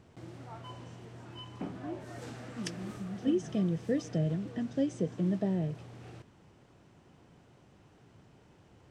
grocery store ambience 1
General grocery store ambience.
cash-register, grocery-store, receipt-printer-sound